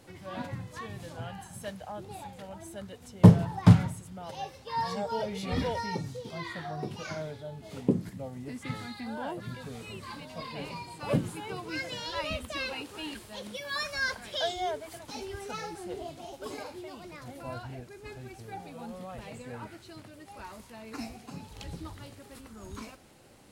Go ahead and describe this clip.
Atmos from a playground. Children playing and parents talking.
Equipment used: Zoom H4 recorder internal mics
Location: Linton, UK
Date: 25/10/15